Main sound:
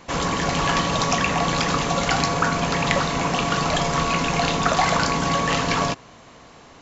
pump